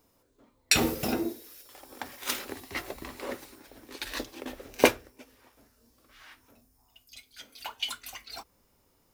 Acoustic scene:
kitchen